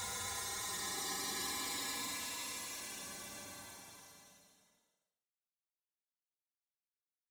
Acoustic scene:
kitchen